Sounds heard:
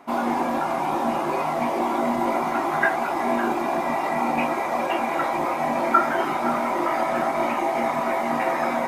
toilet flush, domestic sounds and home sounds